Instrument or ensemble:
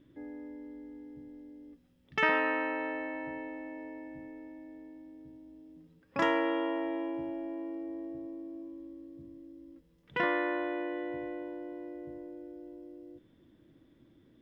electric guitar